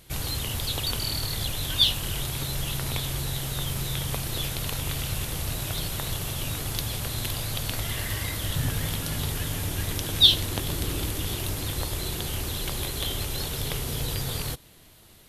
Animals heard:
Erckel's Francolin, Eurasian Skylark, Hawaii Amakihi